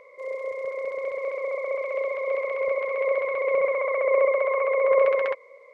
A message from Outerspace
A cryptic message from Outerspace
outerspace, horror, sci-fi, alien